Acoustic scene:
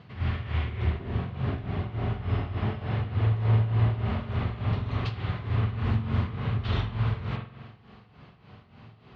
bus